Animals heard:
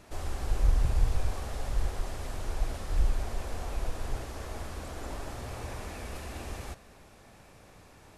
Tufted Titmouse